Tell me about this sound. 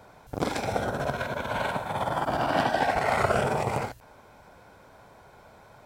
A wooden match scraping slowly over the striking surface of a match box. Recorded with a Cold Gold contact microphone into a Zoom H4.